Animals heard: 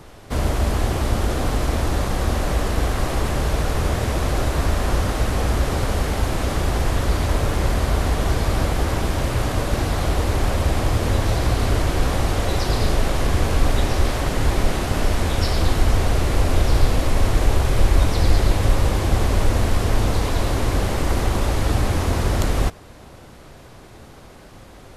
American Goldfinch